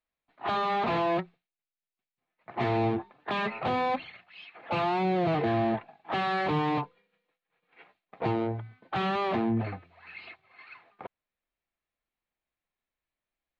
RH PunkyGuitarLoop(BPM85)
Original punky guitar loop
punk, chords, Guitar, grunge, solo, modern, loop